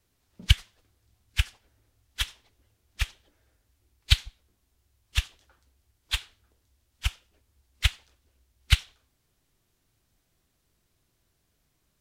Close Combat Thin Stick Whistle Whiz Whoosh through Air
Thin fibreglass stick whistling through the air.